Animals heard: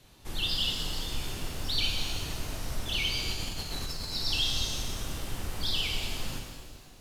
Black-throated Blue Warbler, Black-throated Green Warbler, Red-eyed Vireo